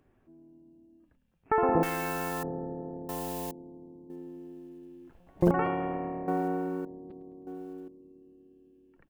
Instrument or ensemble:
electric guitar